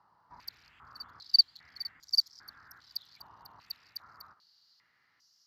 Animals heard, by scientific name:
Gryllus veletis